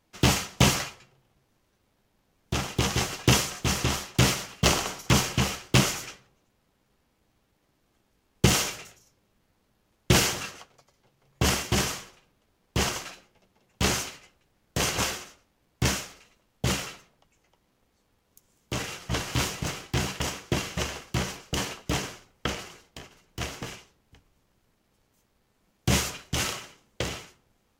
Raw recording of aluminum cans being thrown at a tin heating duct. Mostly high-band sounds. Some occasional banging on a plastic bucket for bass.
crash, collapse, steel, can, 252basics, bang, fall